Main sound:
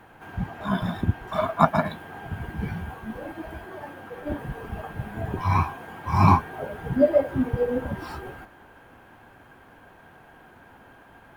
throat clearing